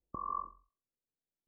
SciFi Inspect Sound, UI, or In-Game Notification 01
SciFi Inspect Sound, UI, or In-Game Notification.
If you enjoyed the sound, please STAR, COMMENT, SPREAD THE WORD!🗣 It really helps!
More content Otw!
App, beep, Bleep, blip, button, casino, click, film, game, interface, menu, movie, option, select, ui, user